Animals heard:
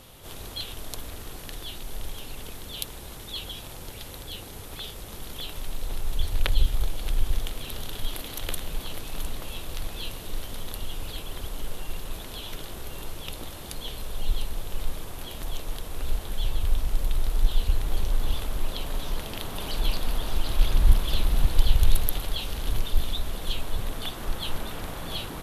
Hawaii Amakihi